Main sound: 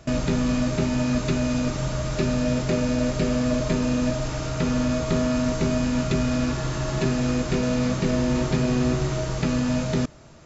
slide rail